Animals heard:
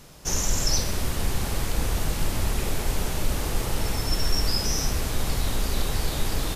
Black-throated Green Warbler, Northern Parula, Ovenbird